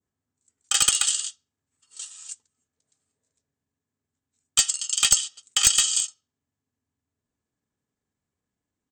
Jingeling coins, mono recording